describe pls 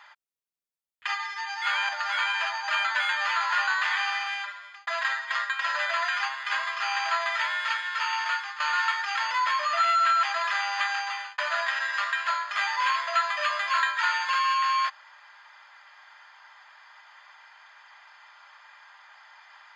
Here is the second song in this pack. This is one of my favorite renditions of this song. Follow me and check this pack often for new uploads. This sound was recorded from a different model musical horn, made by Wolo Manufacturing. This is an older recording, but I don't know exactly when this was recorded.
Melody, Music, Song